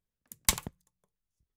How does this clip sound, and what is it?
Wood Snap 5
broken-bone, sharp